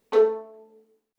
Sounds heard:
bowed string instrument, musical instrument, music